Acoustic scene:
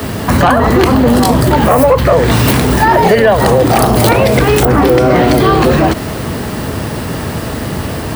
park